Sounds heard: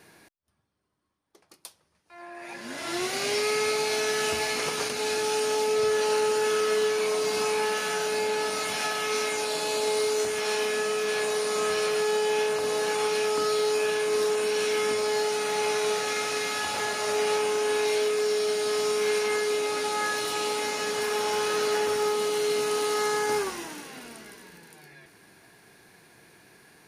vacuum cleaner